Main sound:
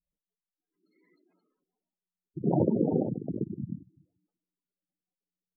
sigh